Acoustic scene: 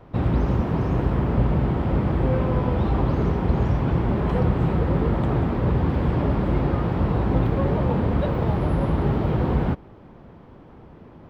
park